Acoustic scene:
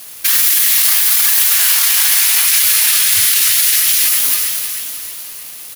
restroom